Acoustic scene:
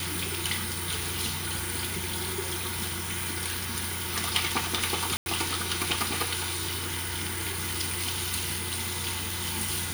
restroom